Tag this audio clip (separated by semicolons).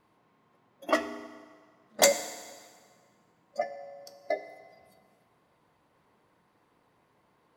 plug; Charge; car; electric; cover